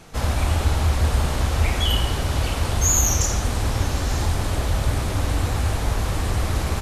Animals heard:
Gray Catbird